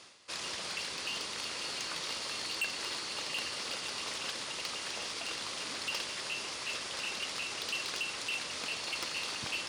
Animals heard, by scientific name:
Sphaenorhynchus surdus